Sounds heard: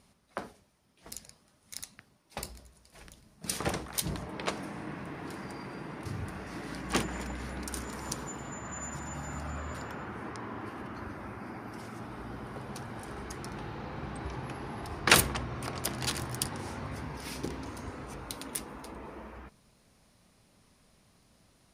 footsteps, window open close